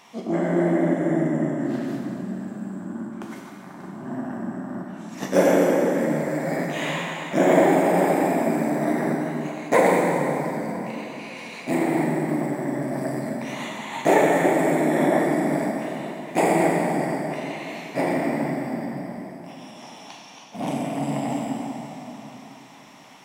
Little doggie growls angrily.